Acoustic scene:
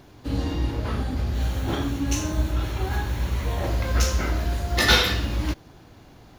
restaurant